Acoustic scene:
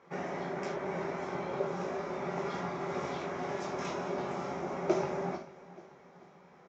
park